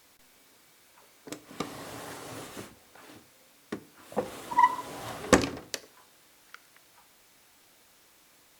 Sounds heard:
drawer open or close, domestic sounds and home sounds